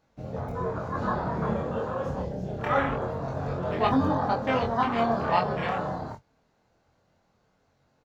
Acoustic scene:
restaurant